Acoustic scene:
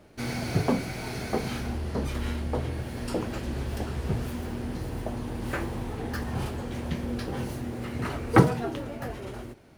cafe